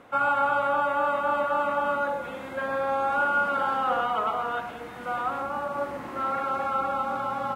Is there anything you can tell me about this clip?
This is an unedited recording of Hamtramck, MI's Islam call to prayer which is played at several mosques throughout the city several times each day. This particular prayer was the Dhuhr which occurs around lunchtime and was taped near the intersection of Jos Campau and Caniff from only about 100 feet from the loudspeaker. I used a Crown SASS stereo mic plugged into my handheld Tascam Dr 07.